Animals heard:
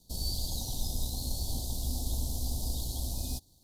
Eastern Wood pewee, Hermit Thrush, Red-eyed Vireo